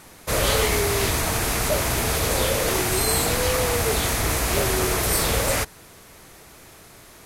asian aviary01
Recorded at the San Diego Zoo. Inside an Asian rain forest aviary, with a waterfall and many different birds. Birds in this recording include several species of lorikeet, Green Imperial-pigeon, Collared Imperial-pigeon, Fawn-breasted Bowerbird, Song Sparrow, Spotted Laughingthrush and Micronesian Kingfisher.
asian, aviary, birds, dove, exotic, field-recording, kingfisher, pigeon, water